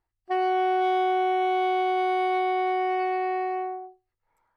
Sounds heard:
wind instrument and woodwind instrument, musical instrument, music